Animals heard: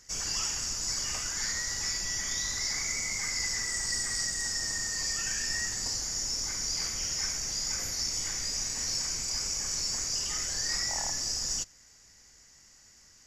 Black-faced Cotinga, Rufous-fronted Antthrush, Yellow-rumped Cacique, unidentified bird